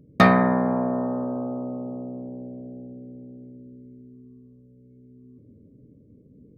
A 1-shot sample taken of a Yamaha Eterna classical acoustic guitar, recorded with a CAD E100 microphone.
Notes for samples in this pack:
Included are both finger-plucked note performances, and fingered fret noise effects. The note performances are from various fret positions across the playing range of the instrument. Each position has 5 velocity layers per note.
Naming conventions for note samples is as follows:
GtrClass-[fret position]f,[string number]s([MIDI note number])~v[velocity number 1-5]
Fret positions with the designation [N#] indicate "negative fret", which are samples of the low E string detuned down in relation to their open standard-tuned (unfretted) note.
The note performance samples contain a crossfade-looped region at the end of each file. Just enable looping, set the sample player's sustain parameter to 0% and use the decay and/or release parameter to fade the
sample out as needed.
Loop regions are as follows:
[200,000-249,999]:
GtrClass-N5f,6s(35)
acoustic, guitar, multisample, 1-shot, velocity